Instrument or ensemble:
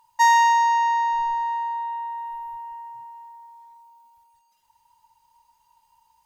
psaltery